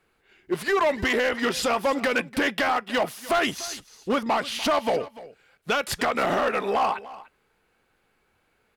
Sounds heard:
male speech and man speaking, yell, speech, human voice, shout